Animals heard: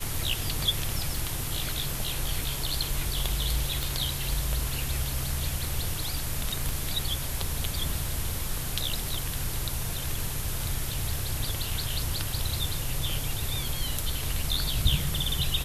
Eurasian Skylark, Hawaii Amakihi